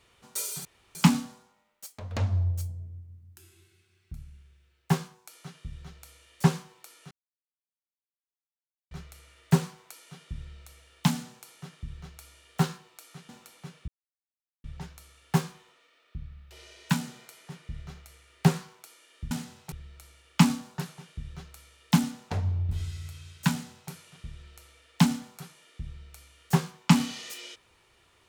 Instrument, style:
drum kit, country